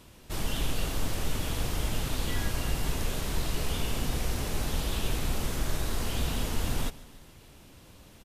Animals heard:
Red-eyed Vireo, Wood Thrush